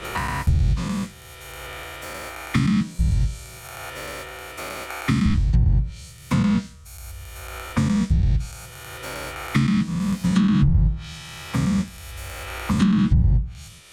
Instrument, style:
drum kit, rock